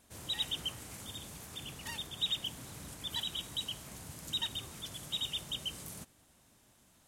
20180912.marsh.ambiance-084
Pond ambiance with bird callings (mostly Black-winged Stilt). EM172 Matched Stereo Pair (Clippy XLR, by FEL Communications Ltd) into Sound Devices Mixpre-3. Recorded near Dehesa de Abajo, Puebla del Rio (Sevilla, S Spain)
birds, black-winged-stilt, donana, field-recording, marshes, nature, south-spain, summer